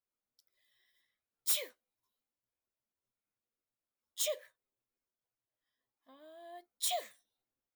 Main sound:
sneeze